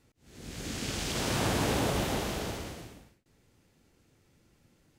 Wave hitting shore.
beach, coast, field-recording, great-yarmouth, holiday, nnsac, ocean, sea, seaside, seasideresort, shore, surf, water, wave, waves, yarmouth